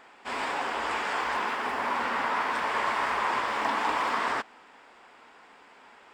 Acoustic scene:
street